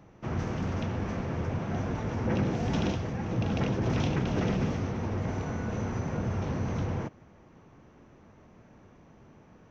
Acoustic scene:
bus